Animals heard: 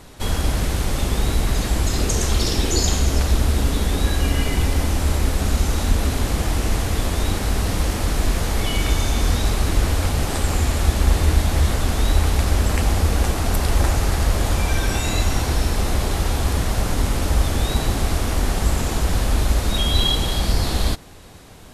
Eastern Wood-Pewee, House Wren, Wood Thrush